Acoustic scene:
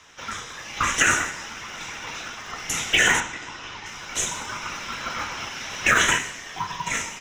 restroom